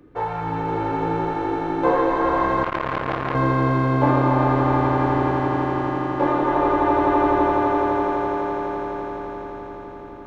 bassline synth 110bpm-08
bassline synth 110bpm
110bpm, bass, bassline, beat, club, dance, electro, electronic, hard, house, loop, progression, rave, synth, techno, trance